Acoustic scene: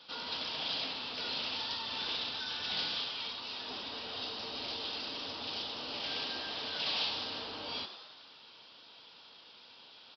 bus